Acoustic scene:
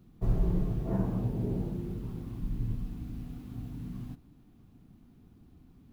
elevator